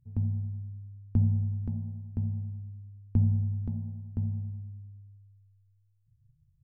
RACCA Guillaume 2019 2020 drumtunnel
I took a sinusoidal curve that I duplicated. I phased the second curve with parameters of: phases 18. I added the reverberation on the second track: reducing the treble tones to 5, the tones bass at 50 and pushing the reverb to 90. Then I added echo to both tracks. I added a noise track that I wanted to embellish to give the impression of a sound when outside. It makes you think of the sound of the air. For that, I modified the reverberation of the noise that I pushed to 85 then I modified the bass and treble sound. I changed the bass to -30 dB and treble to -25 dB. Finally I changed the output acute to 20 dB. The sound is reminiscent of a siren, an alarm outside.
I added another sinusoidal track that starts at 5 seconds, cuts at 10 seconds then returns to 15 seconds until the 19th seconds. It increases the amplitude of the sound.
I added bass rimset that add a drum effect to the sound.
air, ambiant, drum, scary, sound, tunnel, war, wind